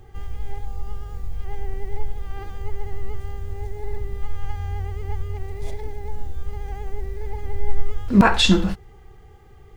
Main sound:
mosquito